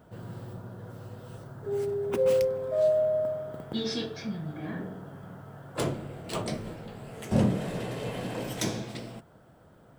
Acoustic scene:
elevator